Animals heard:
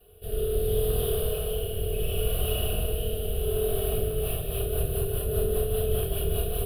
Ovenbird, Red-eyed Vireo, Scarlet Tanager, Veery